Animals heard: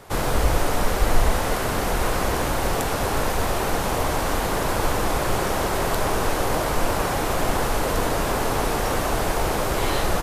Steller's Jay